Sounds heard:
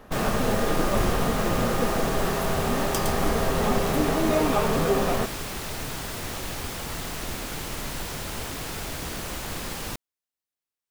subway and metro and underground, rail transport, vehicle